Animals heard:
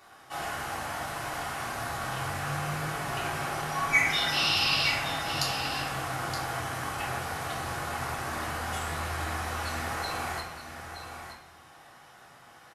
Northern Cardinal, Red-winged Blackbird